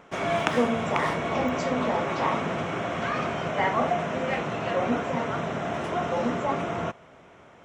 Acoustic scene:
subway